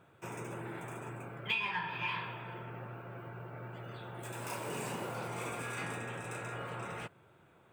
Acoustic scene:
elevator